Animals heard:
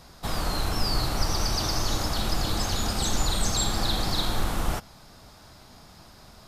Black-throated Blue Warbler, Blackburnian Warbler, Ovenbird, Red-eyed Vireo